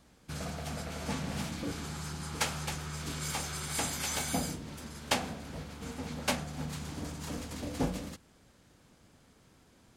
The freight train starts moving and leaves the station.Kosulino station(Eq,cmpr,lmtr)
The freight train starts moving and leaves the station. The train was empty and as it accelerated, it emitted all kinds of squeaks, rattles, mechanical clicks, crunches, squeals, bumps. Some points are very useful for sound design.
Recorded from the platform of the Kosulino station, not far from the city of Ekaterinburg (Russia). Distance: 2 meters. Recorded on Tascam DR-05x. Enjoy it.
If it does not bother you, share links to your work where this sound was used.
Note: audio quality is always better when downloaded.